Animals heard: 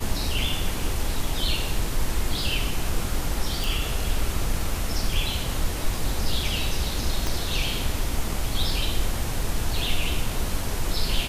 Ovenbird, Red-eyed Vireo